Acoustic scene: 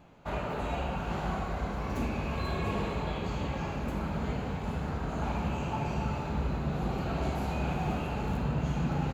subway station